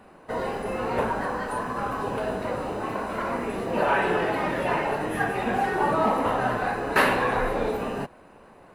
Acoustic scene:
cafe